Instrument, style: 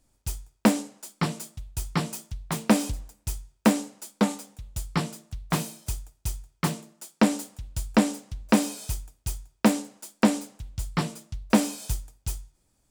drum kit, funk